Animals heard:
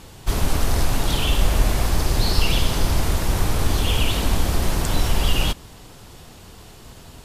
Red-eyed Vireo